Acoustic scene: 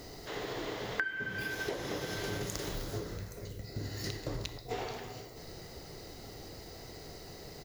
elevator